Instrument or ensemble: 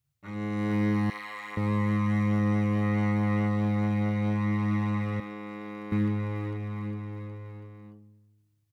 cello